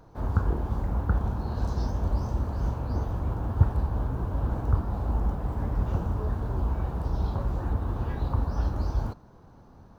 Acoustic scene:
park